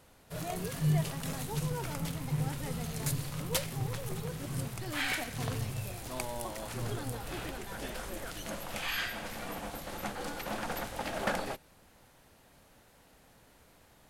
Kyoto-Zoo
Fragments of a day in Kyoto Zoo, caged animals, free-running children.
kids, japan, people, kyoto, zoo, trolley, animals